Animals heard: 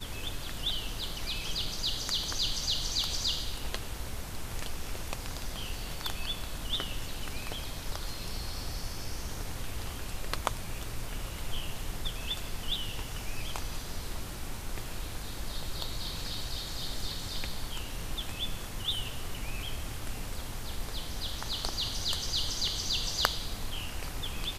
Black-throated Blue Warbler, Ovenbird, Scarlet Tanager